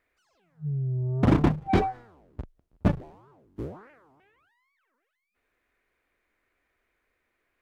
Synthesized alien / animal / robot / droid sounds 2
Reaper's parameter modulation used on Aalto. Plenty of material to cut up and use for whatever.